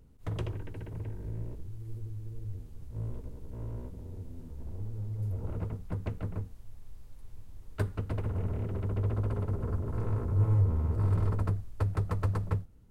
Opening an old noisy door carefully.